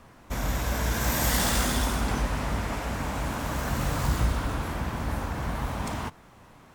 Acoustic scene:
street